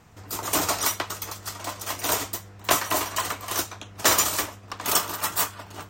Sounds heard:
cutlery dishes, microwave